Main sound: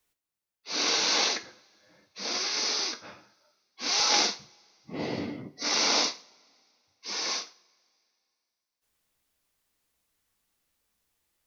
sniff